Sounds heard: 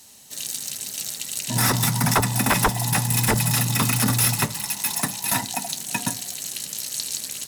sink (filling or washing), domestic sounds and home sounds